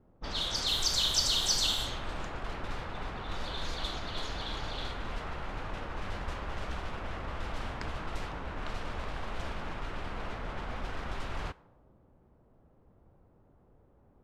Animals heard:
Blackburnian Warbler, Ovenbird